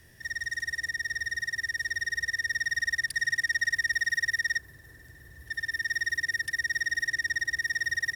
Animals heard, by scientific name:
Oecanthus californicus